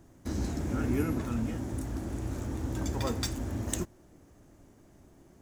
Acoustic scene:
crowded indoor